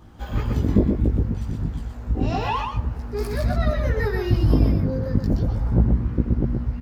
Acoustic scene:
residential area